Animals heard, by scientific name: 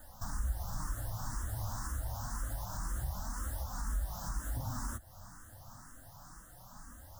Chorthippus biguttulus